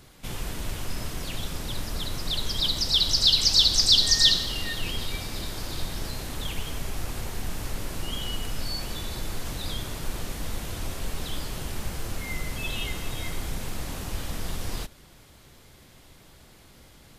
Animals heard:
Blue-headed Vireo, Hermit Thrush, Ovenbird